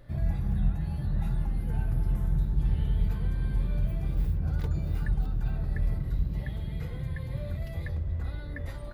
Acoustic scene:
car